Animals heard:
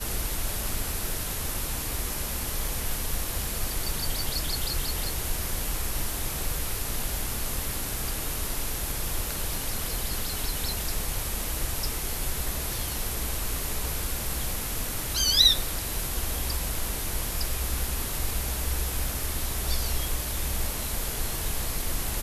Hawaii Amakihi, Warbling White-eye